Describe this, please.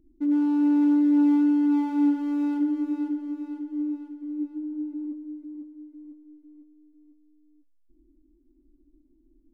Freed-back - 11
One long note. Part of a pack of collected flute-like sounds made from speaker-mic feedback. Specifically, putting a mic into a tincan, and moving the speakers around it. Good for meditation.